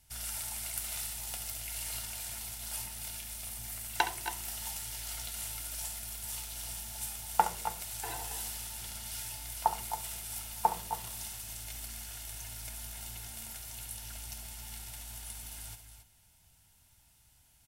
1029-sauteeing garlic
Sauteeing garlic and red peppers in oil.
cooking, food, oil, sizzling, vegetables